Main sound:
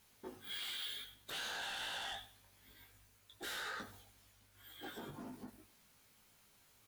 sigh